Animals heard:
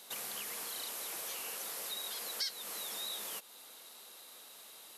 Eurasian Skylark, Hawaii Amakihi